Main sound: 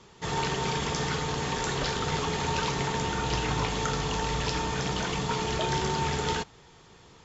pump